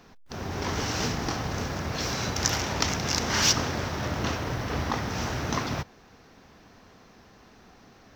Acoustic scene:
residential area